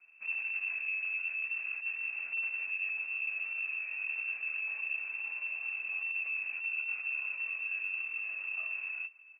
Arcade Ambience 2
ambience, coins, computer, Machine, soundscape